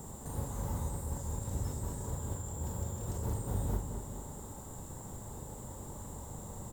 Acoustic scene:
car